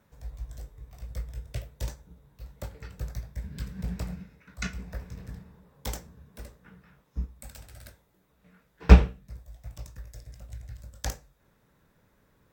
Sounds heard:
keyboard typing, wardrobe drawer open close